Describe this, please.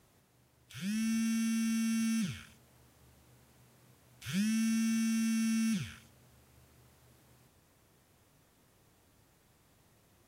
The vibration from my old beloved Nokia 8210 (rest in peace).
(discovered this recording in the vastness of old hard disks)